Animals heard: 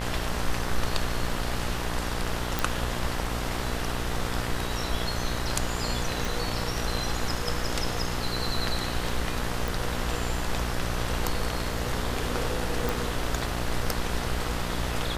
Black-throated Green Warbler, Brown Creeper, Ovenbird, Winter Wren